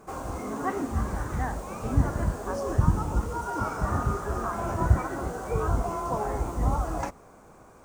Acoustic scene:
park